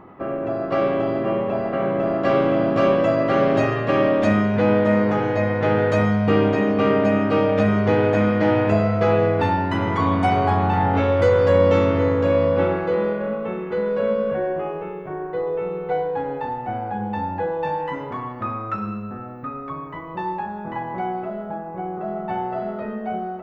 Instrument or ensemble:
solo piano